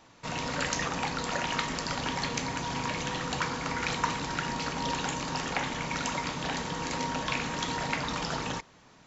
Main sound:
pump